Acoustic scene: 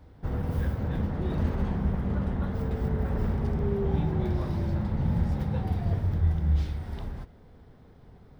bus